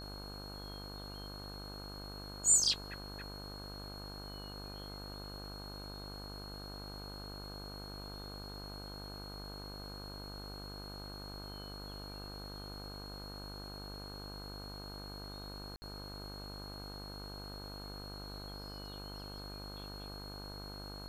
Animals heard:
American Robin, Hermit Thrush, White-crowned Sparrow